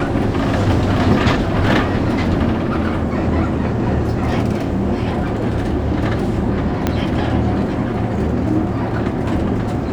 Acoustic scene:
bus